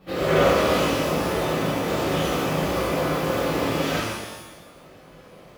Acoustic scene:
restroom